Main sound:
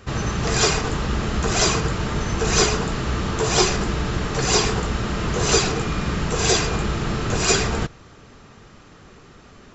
slide rail